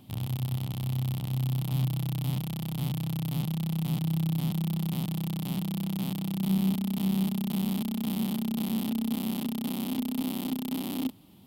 VIRAL FX 01 - C1 - SAW FILTER SWEEP plus REVERB BURST
Created with RGC Z3TA+ VSTi within Cubase 5. Noisy effect with very slow filter sweep followed by a heavily reverb noise burst. The name of the key played on the keyboard is going from C1 till C6 and is in the name of the file.
sci-fi, noise, effect, fx